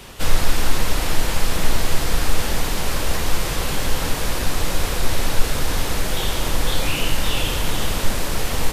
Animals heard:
Scarlet Tanager